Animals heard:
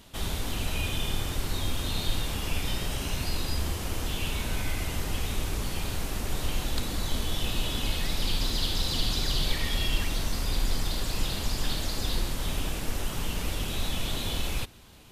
Black-throated Green Warbler, Eastern Wood pewee, Ovenbird, Red-eyed Vireo, Veery, Wood Thrush